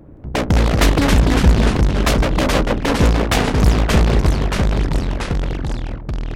pbriddim mgreel
Formatted for the Make Noise Morphagene.
This reel consists of a spliced drum beat. The final splice is the whole loop without any splices.
Modular drums through Quad Plague Bearer.
morphagene, drum-loop, mgreel